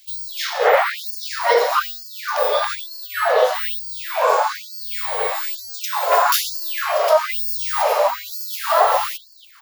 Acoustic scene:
cafe